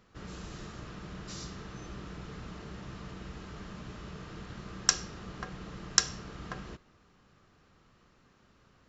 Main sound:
valve